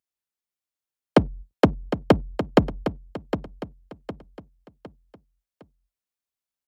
Kick Loop 1
A medium length dance kick drum loop with a quick attack and little noise or distortion.
Dark, Drum, Bass, Tech-House, Thud, Tech, Thick, Drums, Dance, Shrap, Kick, Big-Room, Quick, Big, Drum-Loop, Heavy, 4x4, Loop, House, Bass-Heavy, Bass-Drum, EDM, Kick-Drum, Techno, Deep